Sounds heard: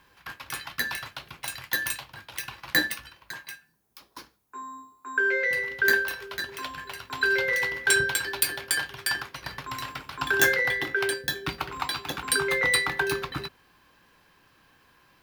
cutlery dishes, keyboard typing, phone ringing